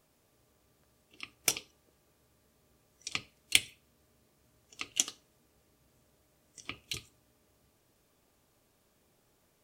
Latch Clicks
Opening/closing the metal latch on a small glass jar.
clack, click, container, glass, hit, jar, latch, mechanical, metal, small